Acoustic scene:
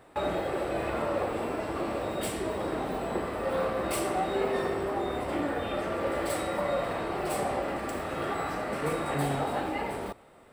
subway station